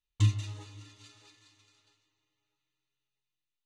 Log Stab
Tweaked percussion and cymbal sounds combined with synths and effects.
Chord, Oneshot, Percussion, Short, Stab